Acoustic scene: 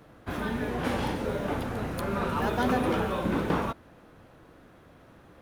crowded indoor